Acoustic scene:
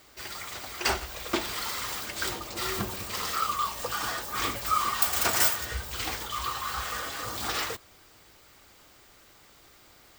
kitchen